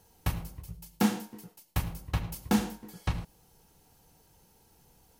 Simple 80bpm drum loop with room reverb.
beat, drum, drums, loop, room